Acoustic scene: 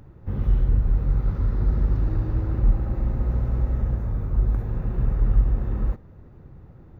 car